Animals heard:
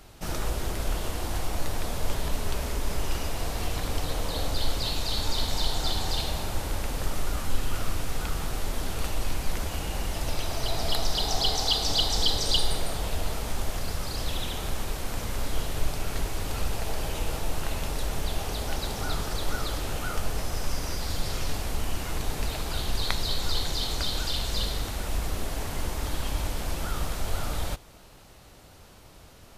American Crow, Chestnut-sided Warbler, Mourning Warbler, Ovenbird, Red-eyed Vireo